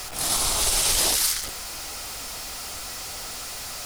S016 Brake Gravel Mono
Rally car braking on a gravel stoned surface